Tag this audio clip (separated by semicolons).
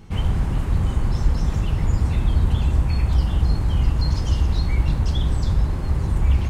birds; birdsong; city; countryside; field-recording; morning; nature